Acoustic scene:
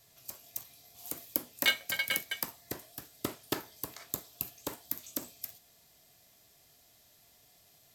kitchen